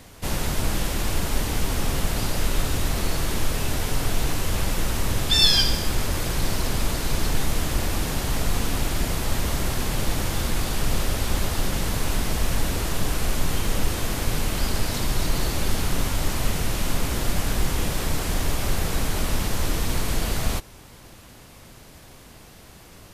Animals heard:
Blue Jay, Chestnut-sided Warbler, Eastern Wood pewee, Ovenbird